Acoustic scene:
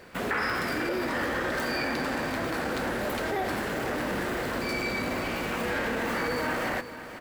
subway station